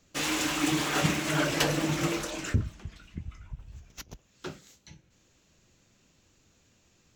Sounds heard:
light switch, toilet flushing